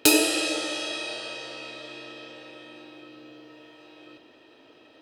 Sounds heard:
crash cymbal, cymbal, percussion, musical instrument, music